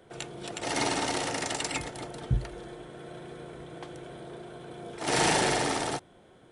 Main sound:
sewing machine